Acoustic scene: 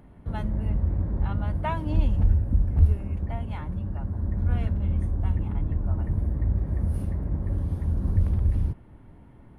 car